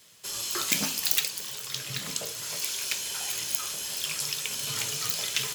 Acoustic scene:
restroom